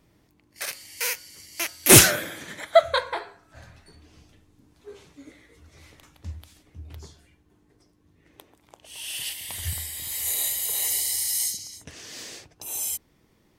07 Blowing a Ball
This is a recording of a girl blowing up a rubber ball. It was recorded at home using a Studio Projects C1.